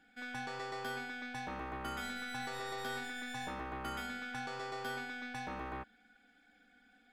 Horror Chase (Loop)
Something is behind me and it's running towards me. Short 8-bit music loop made in Bosca Ceoil.
0, 16-bit, 8, 8-bit, amazing, arcade, audio, best, bit, bits, chase, commercial, common, domain, free, game, good, horror, indie, loop, loops, music, old, pixel, public, retro, royalty, sense, use